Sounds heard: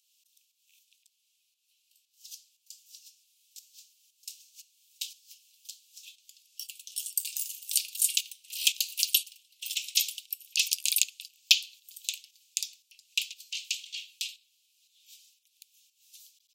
door open close, footsteps, keychain